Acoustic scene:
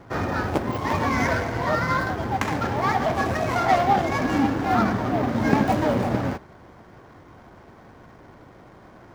residential area